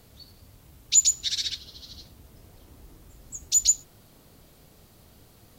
Meise in nahem Strauch zwitschert herum.
Chickadee singing in the woods